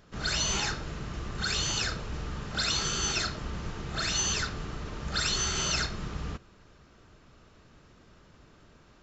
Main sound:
slide rail